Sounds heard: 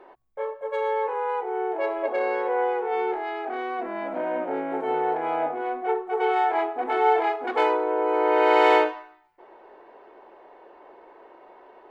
brass instrument, musical instrument, music